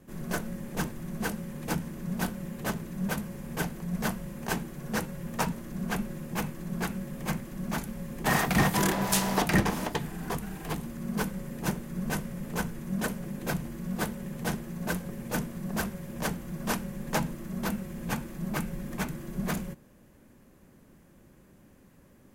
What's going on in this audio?
Inkjet printer: Print multiple pages.